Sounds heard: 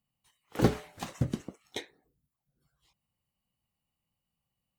thump and thud